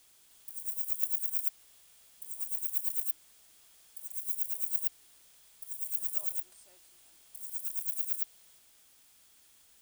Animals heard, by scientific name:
Parnassiana chelmos